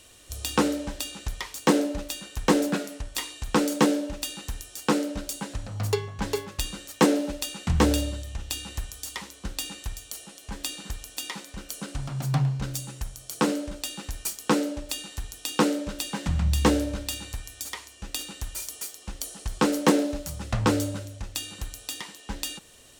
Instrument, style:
drum kit, latin